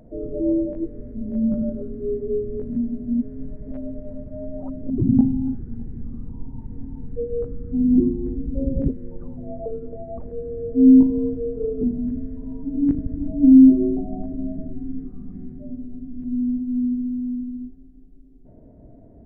ERH p1.2o2bb12 14 alien sounds lostlaboratory-rwrk
remix of "p1.2o2bb12_14_alien_sounds" added by ERH (see remix link above)
slow down, edits, vocode, filter, reverb, delay, and gently compression
film, sky, atmosphere, reverb, sci-fi, creepy, alien, astral, deep, score, processed, dark, illbient, pad, granular, delay, backgroung, filter, galaxy, ambient, air, fx, electro, effect, abstract, ambience, outher, remix, psychedelic, floating